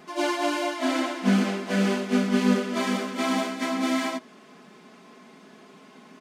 synth-1 sound loop
loop, sound, synth-1, techno, trance, vst